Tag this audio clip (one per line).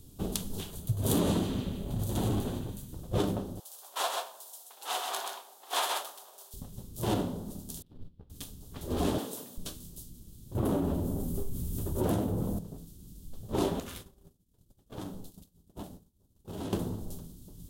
can
fast
fire
flame
movement
rapid
reverb
spray